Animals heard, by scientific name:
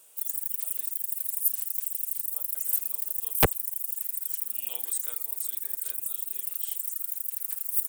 Polysarcus denticauda